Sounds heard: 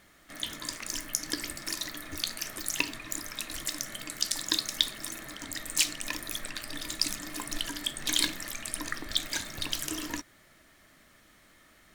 sink (filling or washing), liquid, domestic sounds and home sounds